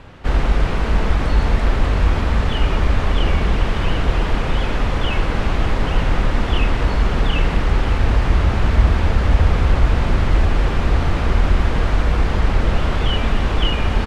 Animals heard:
American Robin